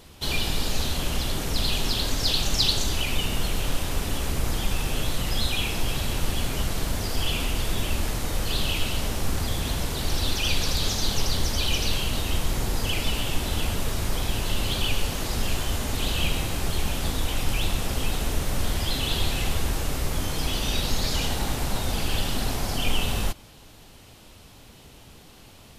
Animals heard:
Black-throated Blue Warbler, Chestnut-sided Warbler, Eastern Wood pewee, Ovenbird, Red-eyed Vireo